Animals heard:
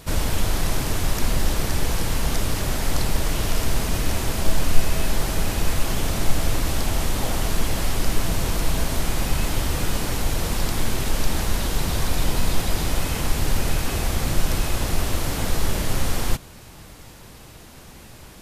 Ovenbird, Red-breasted Nuthatch